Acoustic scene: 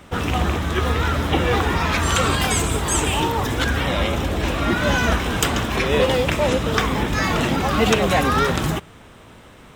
park